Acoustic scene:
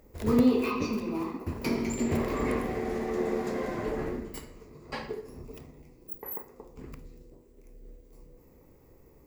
elevator